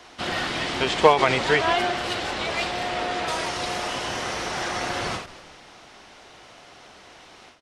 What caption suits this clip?
newjersey OC wundertickets
Discussing tickets at Wonderland Pier in Ocean City recorded with DS-40 and edited and Wavoaur.